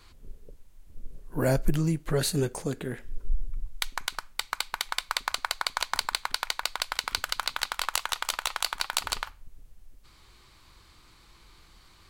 Recorded with a condenser mic, rapidly pressing a condenser mic.